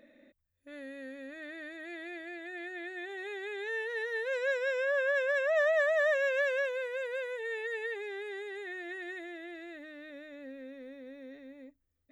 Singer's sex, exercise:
female, scales